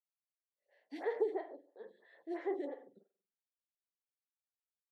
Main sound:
laughter